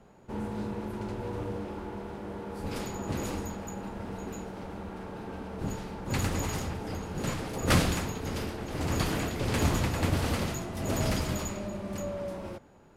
Shaking bus no. 49
A very shaky bus and quite scary ride back home. The sound contains a super-hard shaking internal fittings of the bus, as well as people's chatter, bus stops announcing, door opening-closing etc.
Recorded in hand, no further editing.
noise, transportation, shaking, industrial, engine, ambient, city, trembling, scary, brno, whooshing, bus, interior, vehicle, traffic, ambience, travelin, field-recording